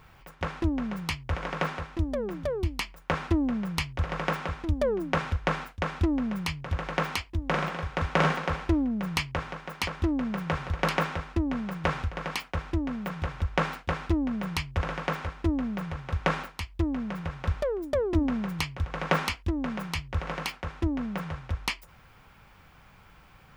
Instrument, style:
drum kit, latin